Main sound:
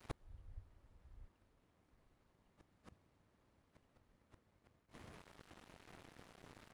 wind